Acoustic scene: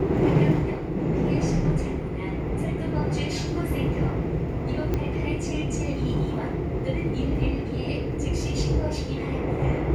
subway